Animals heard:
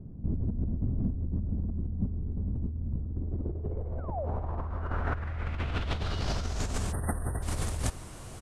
American Crow, White-breasted Nuthatch